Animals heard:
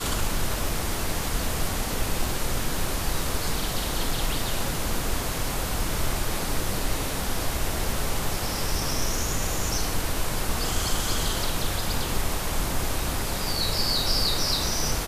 Black-throated Blue Warbler, Northern Parula, Northern Waterthrush, Red Squirrel